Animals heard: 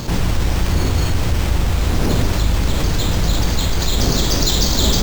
Black-throated Green Warbler, Ovenbird